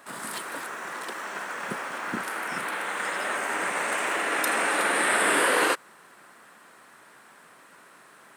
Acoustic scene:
street